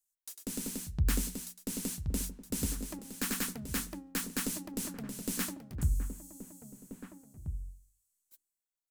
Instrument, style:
drum kit, hiphop